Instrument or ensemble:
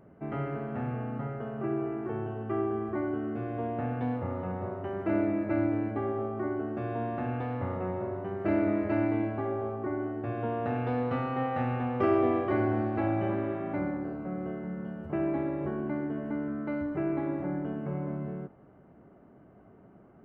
solo piano